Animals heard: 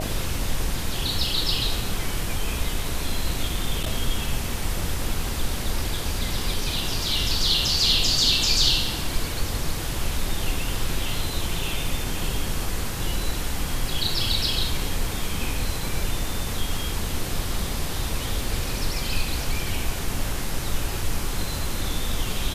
American Robin, Black-capped Chickadee, House Wren, Mourning Warbler, Ovenbird, Scarlet Tanager, Veery